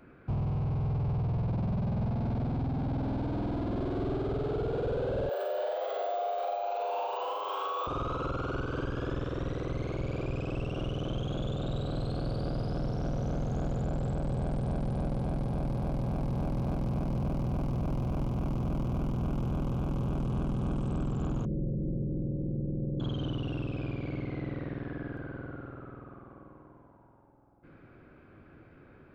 THE REAL VIRUS 01 - HARD FILTER SWEEP LEAD DISTOLANIA - E0
THE REAL VIRUS 01 - HARD FILTER SWEEP LEAD DISTOLANIA is a multisample created with my Access Virus TI, a fabulously sounding synth! Is is a hard distorted sound with a filter sweep. An excellent lead sound. Quite harsh, not for sensitive people. Enjoy!
harsh, hard, distorted, solo